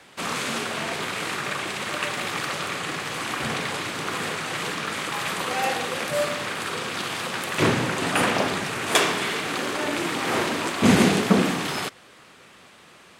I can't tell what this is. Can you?
Early morning and another sunny day on the Place des Tanneurs in Aix-en-Provence. Shop keepers open their store, restaurants take out the tables and parasols. All the while the water in the fountain quietly keeps running. Nagra ARES-PII+ recorder with the Nagra NP-MICES XY stereo mic.